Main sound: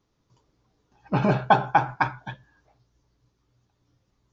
laughter